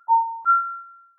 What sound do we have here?
short FM generated tones with a percussive envelope